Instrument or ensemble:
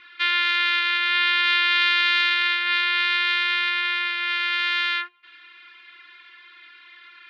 trumpet in c